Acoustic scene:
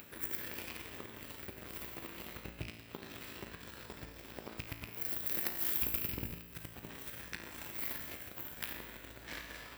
residential area